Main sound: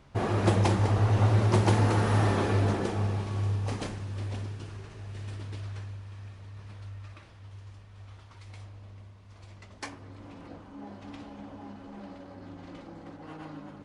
train